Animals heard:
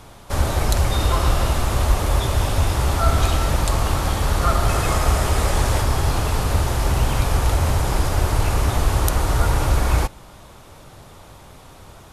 Canada Goose